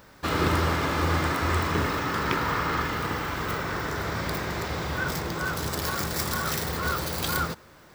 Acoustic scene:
street